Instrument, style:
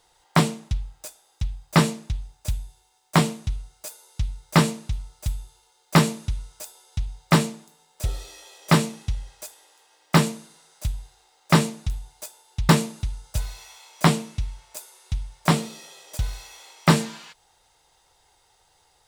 drum kit, rock